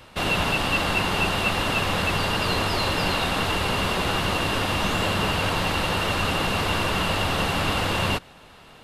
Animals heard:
Cabanis's Ground-Sparrow